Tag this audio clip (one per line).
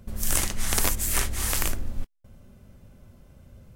itch
itching
sound